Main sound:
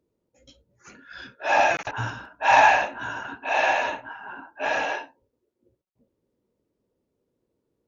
sigh